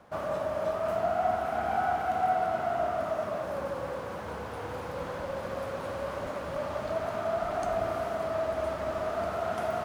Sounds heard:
wind